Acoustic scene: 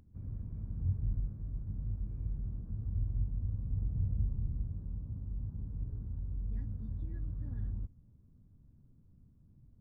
car